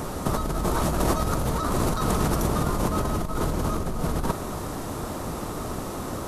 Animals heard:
Canada Goose